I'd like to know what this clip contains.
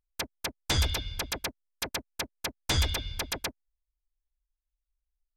fx loop